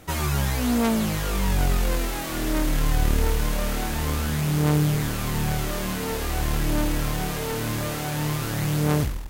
Hoover Meets THX Sound
An Hoover sound where the tail end sounds remarkably similar to the THX movie sound.
Film, Hoover, Hoover-sound, Movie, THX, THX-sound